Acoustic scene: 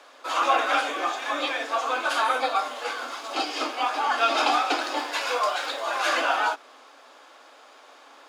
restaurant